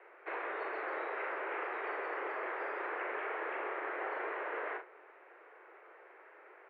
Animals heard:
Winter Wren